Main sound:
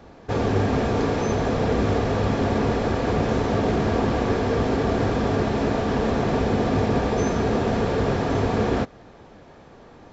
fan